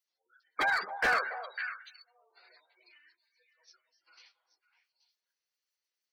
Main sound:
cough